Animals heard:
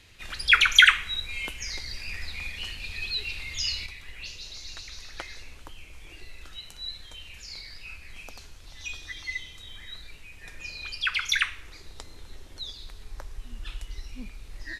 Hawaii Amakihi, Iiwi, Japanese Bush Warbler, Omao, Red-billed Leiothrix, Warbling White-eye